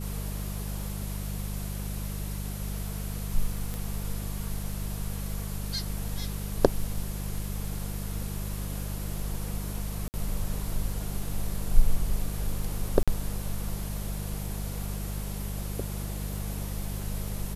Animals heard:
Hawaii Amakihi